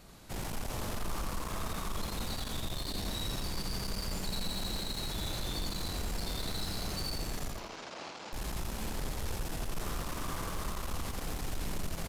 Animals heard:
Hairy Woodpecker, Winter Wren